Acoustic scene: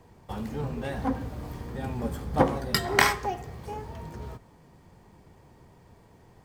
restaurant